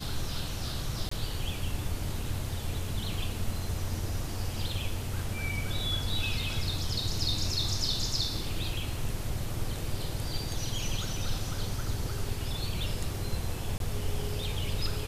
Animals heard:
American Crow, Hermit Thrush, Ovenbird, Red-eyed Vireo